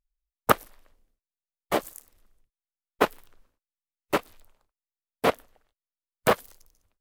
Footsteps Mountain Boots Gravel Mono
Footsteps sequence on Gravel - Mountain Boots - Walk (x11) // Run (x10) // Jump & Land (x5) // Scrape (x8) // Scuff (x12).
Gear : Rode NTG4+